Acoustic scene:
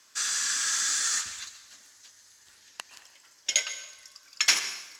kitchen